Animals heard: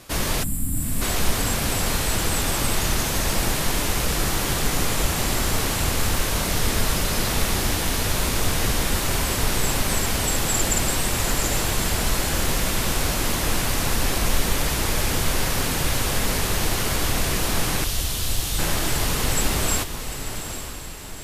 Golden-crowned Kinglet, Mountain Chickadee, Yellow-rumped Warbler